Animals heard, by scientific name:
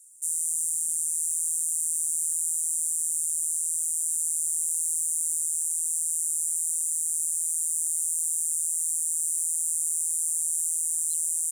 Diceroprocta eugraphica